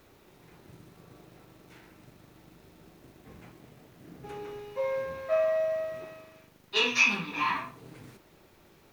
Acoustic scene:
elevator